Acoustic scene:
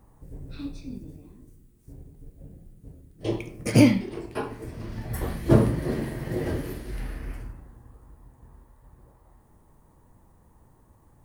elevator